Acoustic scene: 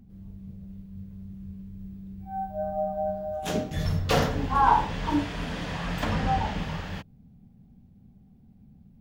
elevator